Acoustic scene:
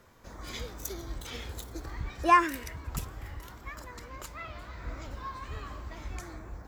park